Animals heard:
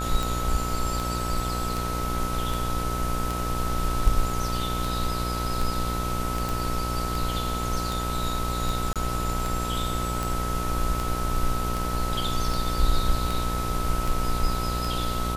Golden-crowned Kinglet, Mountain Chickadee, Western Tanager, Yellow-rumped Warbler